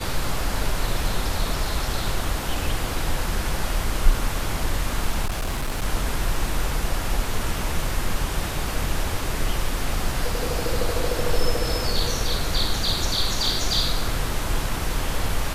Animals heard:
Black-throated Green Warbler, Ovenbird, Pileated Woodpecker